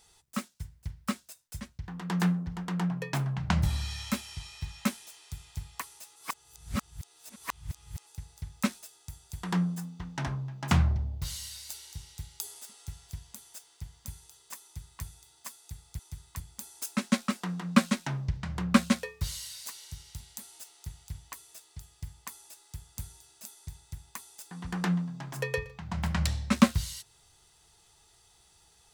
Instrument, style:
drum kit, latin